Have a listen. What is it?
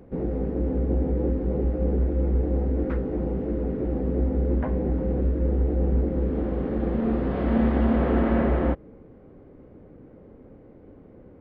A very old production.
A simple dark ambient track, slow, brooding. It can be the dark cold regions of space, or the cobweb-filled but lifeless corners in the cellar of a haunted mansion.
Mostly VST synthesizers, lots of reverb effects and EQ's to shape the sound.
space, hidden, sad, melancholy, creepy, atmosphere, background, calm, ambience, drone, pad, contemplation, dark